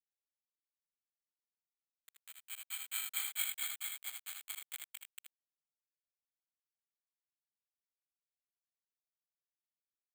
Air Gasps
Pad sound, breathy almost gaspy type sound, great for horror soundtracks.